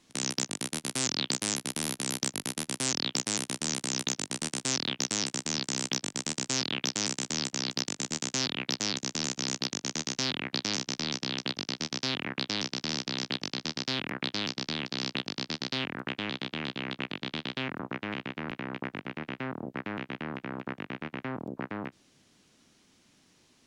TB303 Made with Acid machine 130BPM
techno, loop, acid, house, tb303, tb303squarewave, retro, 303, squarewave, bassline, synth, electronic